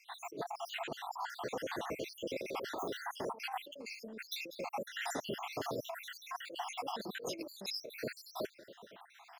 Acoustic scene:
bus